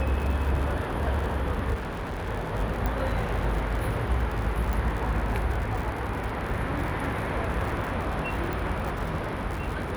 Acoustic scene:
residential area